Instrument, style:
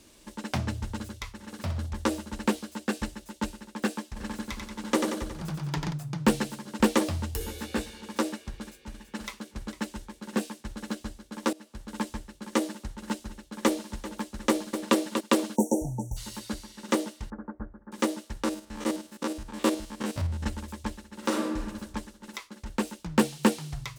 drum kit, latin